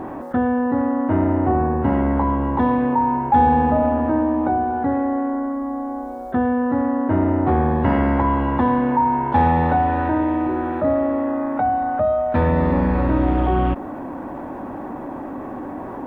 Haymaking on Jupiter
lyrics, melancholy, weird, romantic, astro, piano, sadness, music, stars, soundesign, effect, future, ambient, synth, cosmos, lyric, dream, space, fight, science, laser, retro, sci-fi, computing